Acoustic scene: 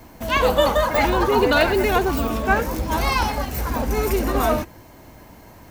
park